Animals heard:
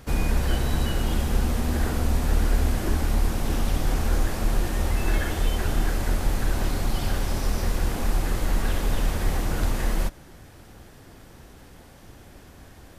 Hermit Thrush, Northern Parula